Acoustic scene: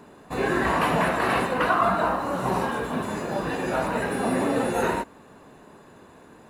cafe